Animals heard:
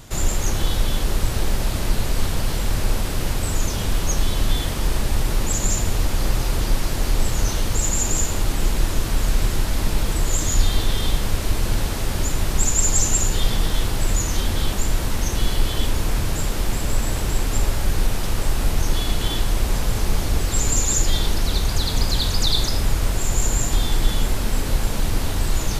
Black-and-white Warbler, Black-capped Chickadee, Nashville Warbler, Ovenbird